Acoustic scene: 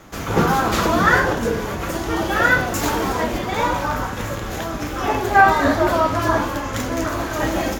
crowded indoor